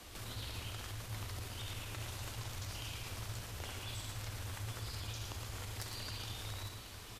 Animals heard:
Eastern Wood pewee, Red-eyed Vireo